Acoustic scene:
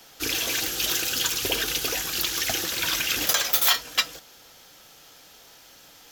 kitchen